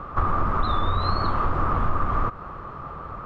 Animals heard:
Blue-headed Vireo, Eastern Wood pewee